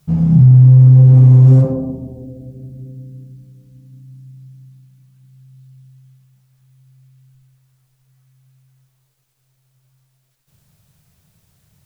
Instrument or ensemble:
bass drum